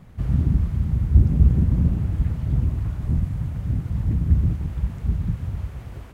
[005] walking around the harbor
date: 2011, 30th Dec.
time: 11:20 AM
gear: Zoom H4 + Rycote MINI Windjammer
place: Castellammare del Golfo (Trapani)
description: Walking around the harbor I stop at a point where the sound of cars and boats in the distance mingled with the sound of some aquatic animals. Recording very windy.
steps, boats, wind